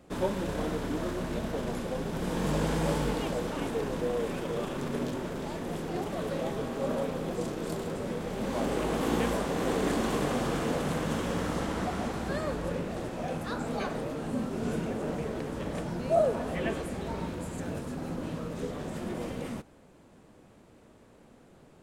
Weimar Theaterplatz
ambience, city, field-recording, people, public-place, skateboards